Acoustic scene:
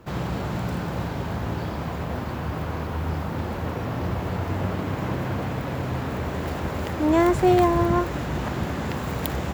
residential area